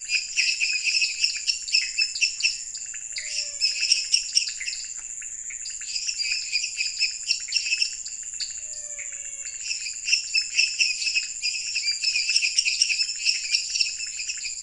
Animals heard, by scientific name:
Dendropsophus minutus, Dendropsophus nanus, Leptodactylus podicipinus, Physalaemus albonotatus, Pithecopus azureus, Scinax fuscovarius